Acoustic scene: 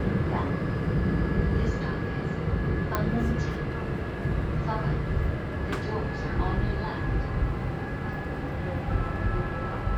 subway